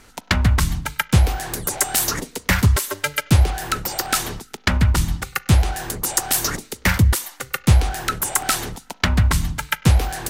Break it Loop 110 bpm
Electro beat with robot voice sample. 8 Bars. Loop away!
Chill, Electro, Loop, Minimal, Sample, Techno, Trance